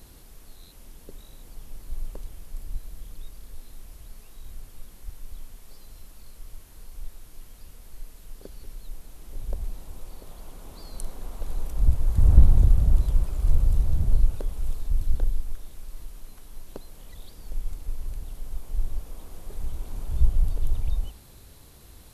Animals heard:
Eurasian Skylark, Hawaii Amakihi, Red-billed Leiothrix